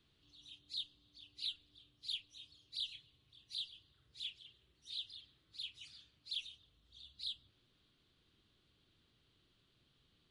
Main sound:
bird chirp